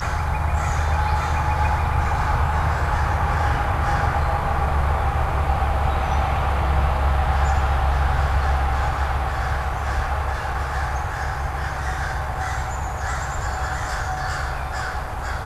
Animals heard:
American Crow, Black-capped Chickadee, Gray Catbird